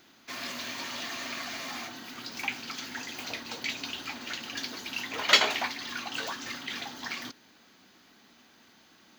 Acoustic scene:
kitchen